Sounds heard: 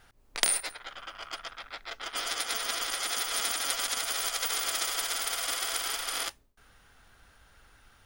coin (dropping), domestic sounds and home sounds